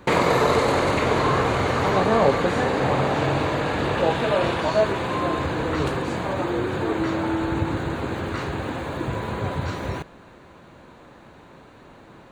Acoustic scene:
street